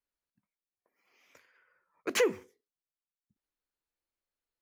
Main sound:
sneeze